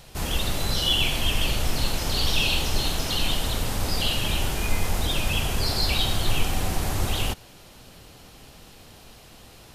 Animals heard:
Ovenbird, Red-eyed Vireo